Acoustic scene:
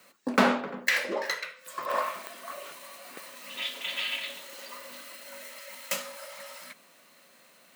restroom